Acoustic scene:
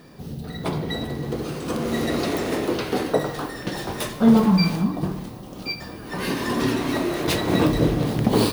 elevator